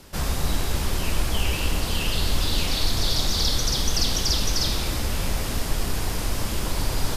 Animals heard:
Eastern Wood pewee, Ovenbird, Scarlet Tanager